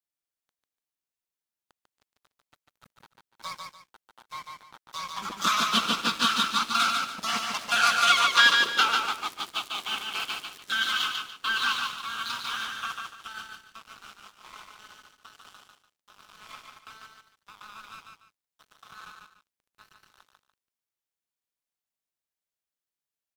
Imaging it's early in the morning about 4am in the summer. It's pitch black around you at a small pond in the middle of the forest. There is no civilization the next 5 kilometers around you. You can't see the hand in front of your eyes. Suddenly a few geese are waking up, get scared and fly away. That was such a shocking moment! O.O
Recorded with two Rode M2.